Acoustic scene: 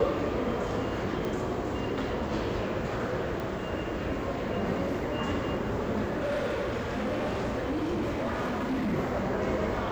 crowded indoor